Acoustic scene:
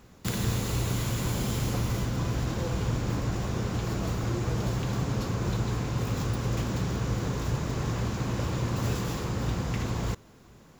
subway